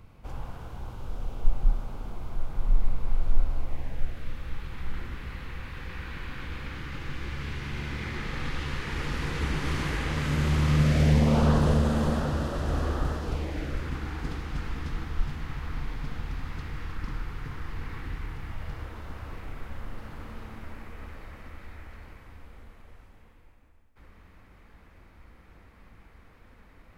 road and cars
one car pass the road at the night
recording in Turkey/Ankara/Umitköy 2008 /
baran gulesen